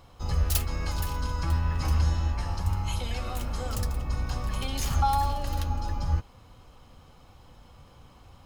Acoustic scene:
car